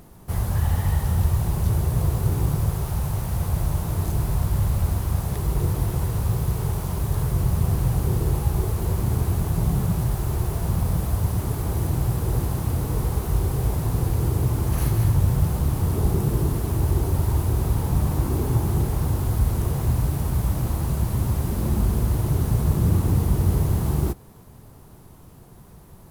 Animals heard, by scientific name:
Roeseliana roeselii